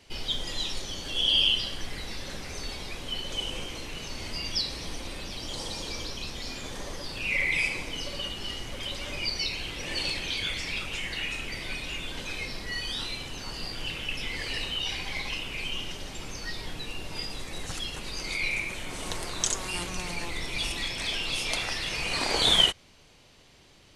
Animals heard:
Apapane, Hawaii Amakihi, Iiwi, Omao, Red-billed Leiothrix